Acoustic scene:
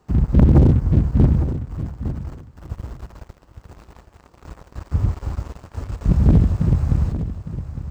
residential area